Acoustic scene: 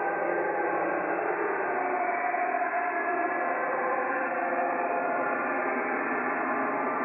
crowded indoor